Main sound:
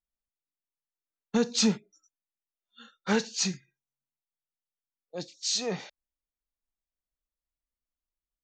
sneeze